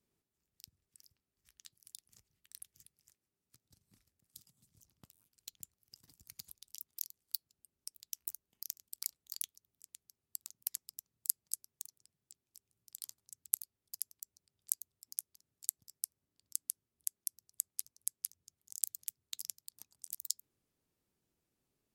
pillboardplastic handlingnoises tear
The board where the pills are held is handled. In the end the board is slowly teared thread by thread.
board, foley, handling, medicine, pill